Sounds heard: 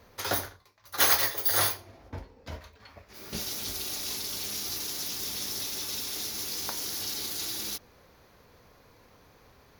cutlery dishes, running water, wardrobe drawer open close